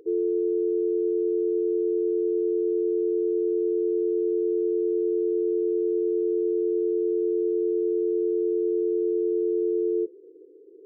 Dial Tone
Tone generated on a landline phone when phone line is active and ready for use. Created from scratch using signal generators.